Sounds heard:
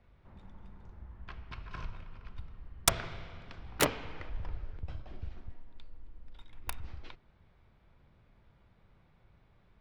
slam, door, domestic sounds and home sounds